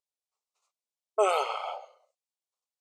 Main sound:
sigh